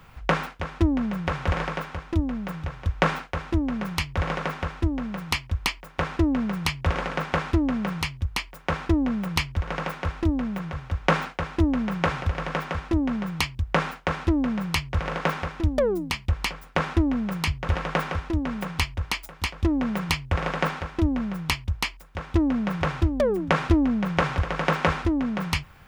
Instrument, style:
drum kit, latin